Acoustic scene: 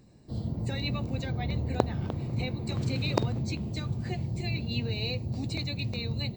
car